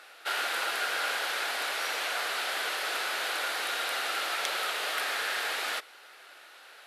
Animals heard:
Canada Goose